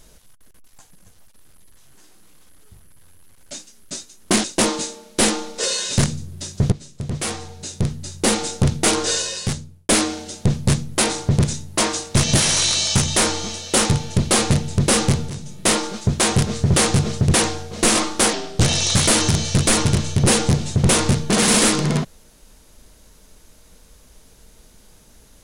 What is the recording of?
Drums recorded a long time ago with I don't know what kind of crap mic.